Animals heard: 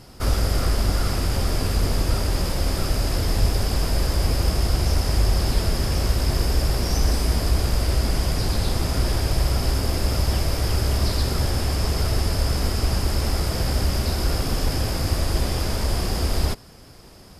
American Crow, American Goldfinch, Eastern Kingbird